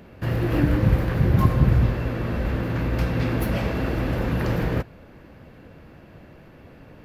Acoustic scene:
subway station